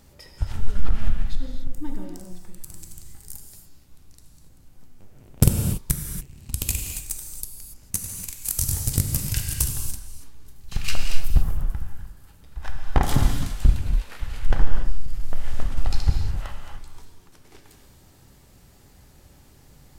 This is a collection of various sounds I recorded, including beads, a t-shirt, and a pen.